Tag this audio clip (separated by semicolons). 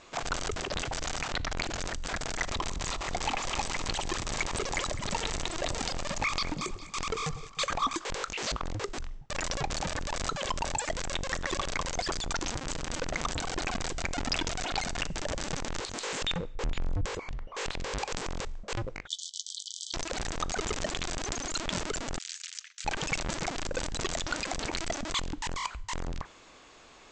digital; synth; noise; percussive; modular; glitch